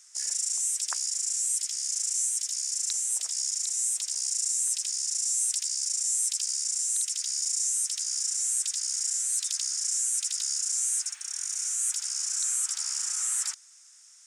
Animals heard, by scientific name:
Amphipsalta zelandica